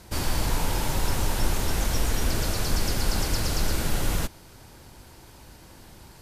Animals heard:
Nashville Warbler, Pine Warbler